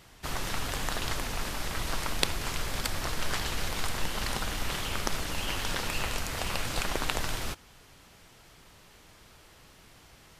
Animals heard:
American Robin